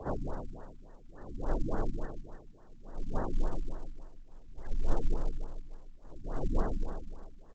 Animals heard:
Erckel's Francolin